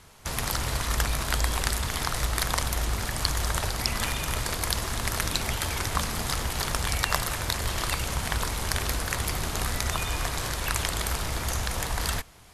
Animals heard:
Wood Thrush